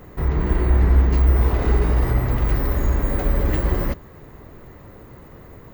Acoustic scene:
bus